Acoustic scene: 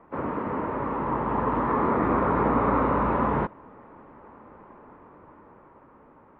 street